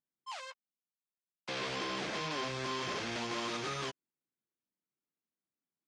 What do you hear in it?
cyberpunk metal
Heavy metal inspired music part of a series of concept track series called "bad sector"
synth, dialup, game, sci-fi, modem, intense, metal, futuristic, sitar, heavy, cyberpunk, electronic, digital, noise, music